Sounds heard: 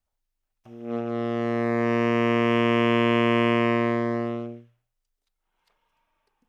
wind instrument and woodwind instrument, musical instrument, music